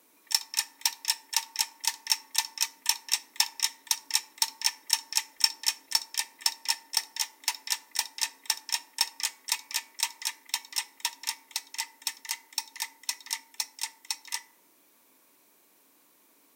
20090405.clock.stereo.dry
clock ticking. Sennheiser MKH60 + MKH30 into Shure FP24 preamp, Edirol R09 recorder